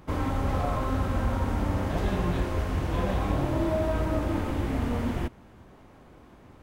citySoundscape Midnight Rijeka Skoljic --
large parking surrounded by street in front train in distance (1km) summer festival
city, train, skoljic, rijeka, soundscape